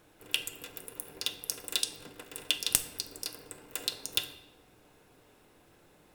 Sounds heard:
trickle and dribble, sink (filling or washing), water tap and faucet, pour, liquid, domestic sounds and home sounds